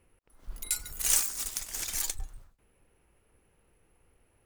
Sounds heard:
glass